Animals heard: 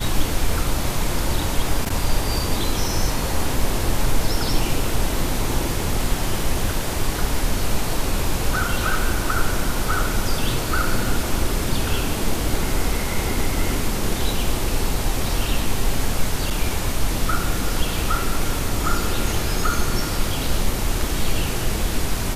American Crow, Black-throated Green Warbler, Brown Creeper, Red-eyed Vireo, White-breasted Nuthatch